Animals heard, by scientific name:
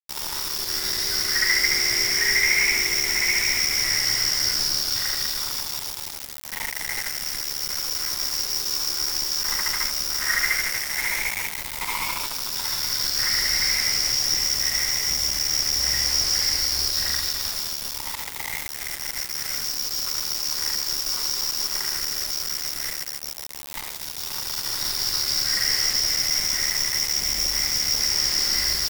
Boana albopunctata, Boana lundii